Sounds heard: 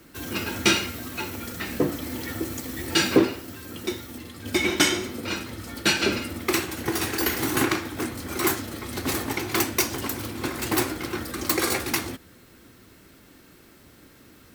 cutlery dishes, phone ringing, running water